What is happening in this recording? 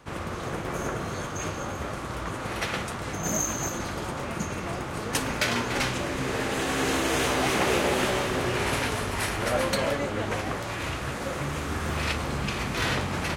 street old city wood sidewalk traffic mopeds slight echo cafe voices Marseille, France MS
city, France, Marseille, mopeds, old, sidewalk, street, traffic, wood